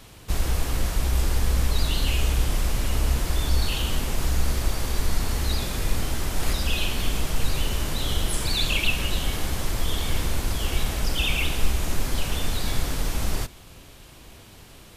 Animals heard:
Blue-headed Vireo, Red-breasted Nuthatch, Red-eyed Vireo